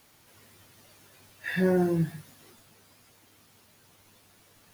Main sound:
sigh